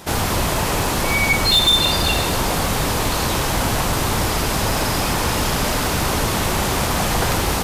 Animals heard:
Hermit Thrush, Pine Warbler